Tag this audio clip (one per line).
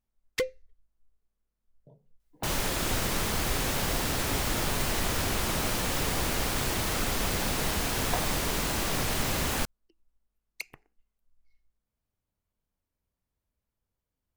alcohol
ardbeg
bottle
drink
drinks
glass
potion
whisky